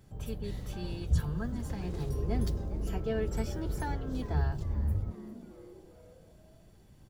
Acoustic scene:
car